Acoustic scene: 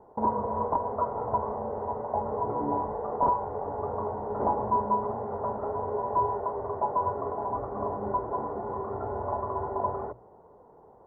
restroom